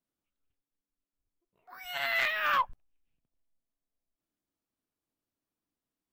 cat screech
cat, exclamation, scream, screech